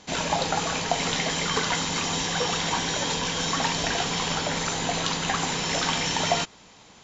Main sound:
pump